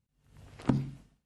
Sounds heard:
percussion, musical instrument, music